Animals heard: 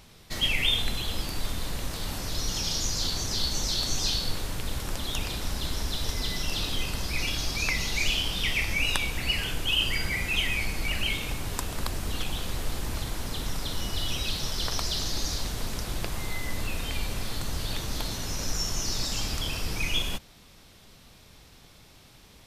Black-throated Blue Warbler, Chestnut-sided Warbler, Hermit Thrush, Northern Parula, Ovenbird, Red-eyed Vireo, Rose-breasted Grosbeak